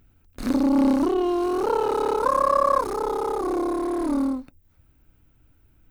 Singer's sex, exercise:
female, arpeggios